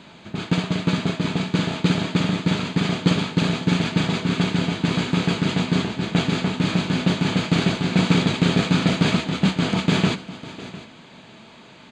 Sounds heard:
snare drum, drum, percussion, musical instrument, music